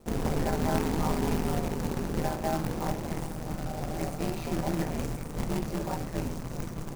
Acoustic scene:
subway